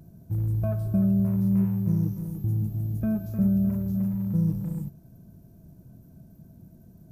a sequenced loop of a Korg Poly800 recorded to reel-to-reel tape and then sampled and looped with a k2000